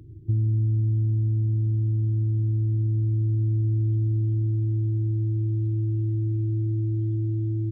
Dist Chr A5th
Standard A 5th chord. A (5th) string open, D (4th) string 2nd fret, G (3rd) string, 2nd fret. Down strum.
distorted-guitar, rhythm-guitar, chords, distorted, rhythm, guitar, guitar-chords, distortion